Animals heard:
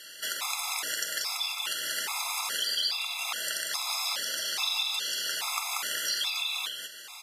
Ovenbird, Red-eyed Vireo